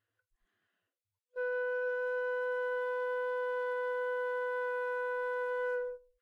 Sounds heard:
wind instrument and woodwind instrument, musical instrument, music